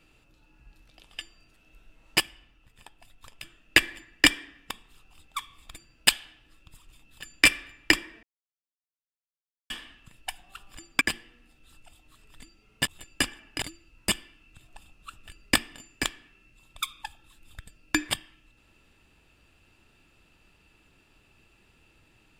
A rhythmic pattern produce by a bottle and lovely accompanist, bottle top.